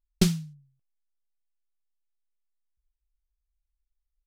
a lovely synthetic snare made with a drumsynth.